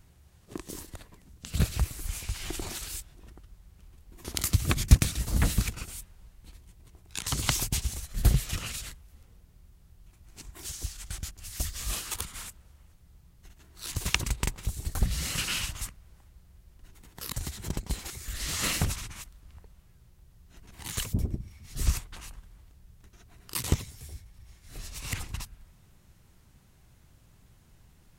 A recording of page turns and riffles. Recorded right up near the grille of the mic so perhaps not the most natural sounding recording out there. 80hz high-pass filter was applied with a 12db an octave slope. Normalized to -3db.
Signal Chain: CAD E100S and a Focusrite Scarlett 2i2.